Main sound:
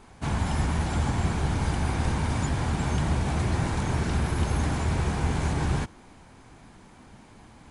jackhammer